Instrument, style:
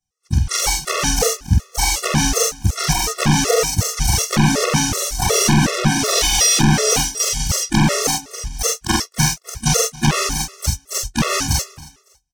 drum kit, soul